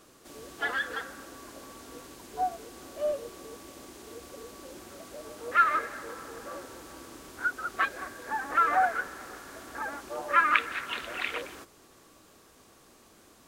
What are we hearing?
Pinkfoot Geese Roosting
Late night recording of roosting Pinkfoot Geese. Some Berwick swans nearby. Mic Em-172 pair in parabolic dish. olympus-lS-5
field-recording, Marsh